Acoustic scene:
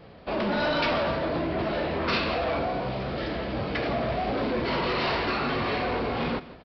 restaurant